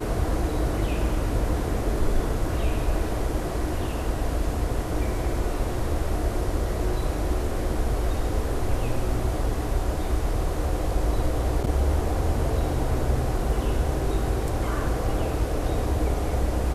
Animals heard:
Red-bellied Woodpecker, unidentified bird